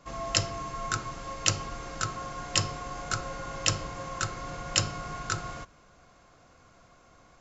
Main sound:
valve